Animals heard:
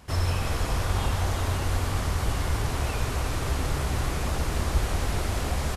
Song Sparrow